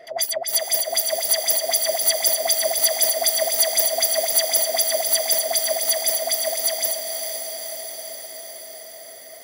I took a square sound, of 15 seconds. Then I added a Wahwah and the effect to melt at opening and to melt in closure.
sound, square